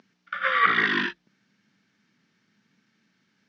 beast-sigh-03
friction, idiophone, wood, daxophone